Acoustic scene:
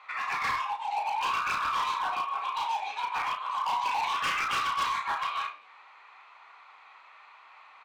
restroom